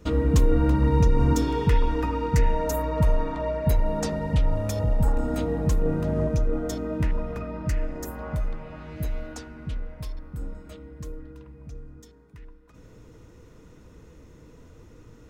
filteredpiano remix
Added some subtle groove elements and synth pads.